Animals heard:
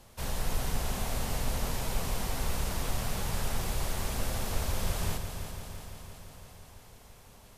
Hermit Thrush